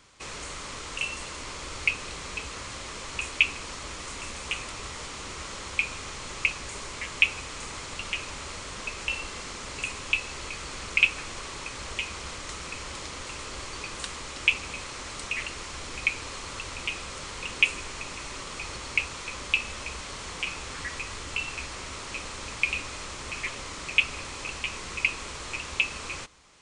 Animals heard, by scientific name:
Sphaenorhynchus surdus